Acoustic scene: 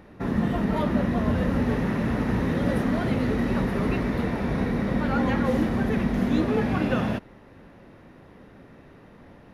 subway station